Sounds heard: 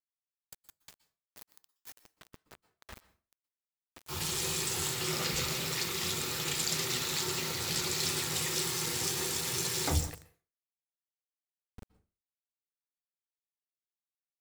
footsteps, running water